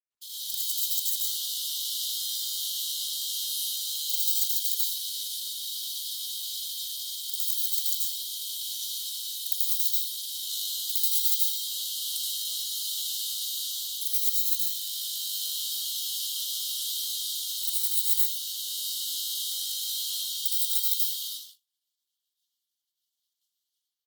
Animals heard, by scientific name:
Poecilimon deplanatus